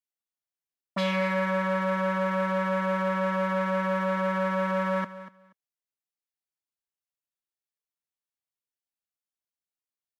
SW-PB-bass1-F#3
This is the first of five multi-sampled Little Phatty's bass sounds.
moog, phatty, fat, envelope, little, synthesizer, analog, bass